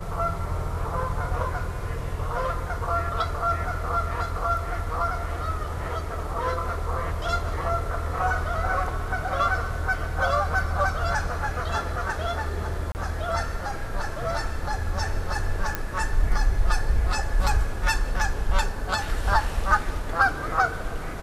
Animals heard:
Canada Goose, Mallard